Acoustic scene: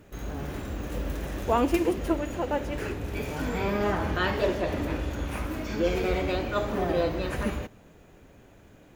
subway station